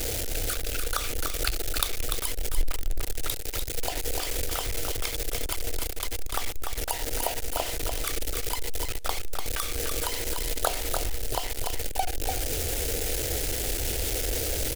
Using my tongue to create clicking sounds in my mouth. Recorded using Zoom H4N.